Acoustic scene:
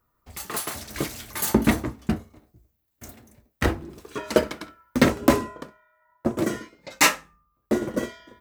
kitchen